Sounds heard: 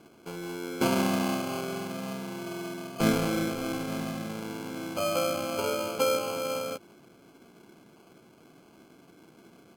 keyboard (musical), musical instrument, music